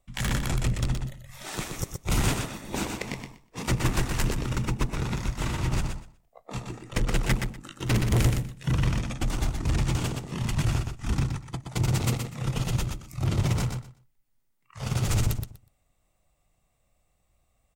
Pasos sobre la nieve
caminando, crack, crunch, footstep, ice, nieve, pasos, snow, snowy, step, walking, winter